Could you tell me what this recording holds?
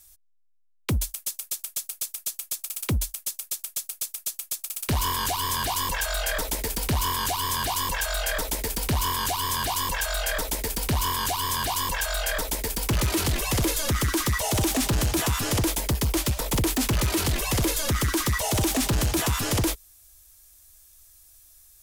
A short EDM Dubstep song that was created using Sony ACID Pro, Because the audio was originally over 1 minute long, I have separated it into two uploads, so if you want the full thing, you're going to have to attach Part Two onto the end of Part One yourself.
But it still sounds good on it's own
Epic tunes
Music, EDM, Fast-pace, Dubstep, Techno